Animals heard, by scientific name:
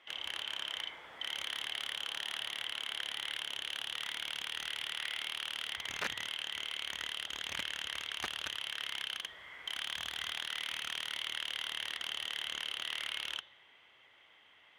Gryllotalpa vineae